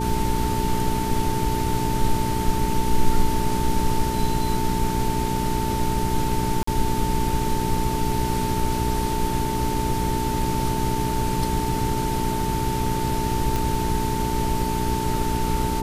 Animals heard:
Black-throated Green Warbler